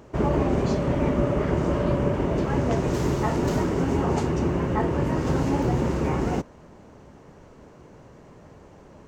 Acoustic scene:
subway